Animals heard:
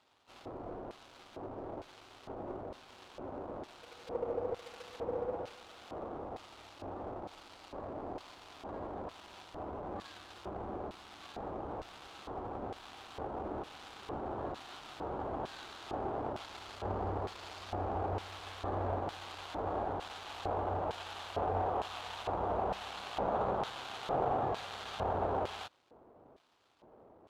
American Crow, Pine Warbler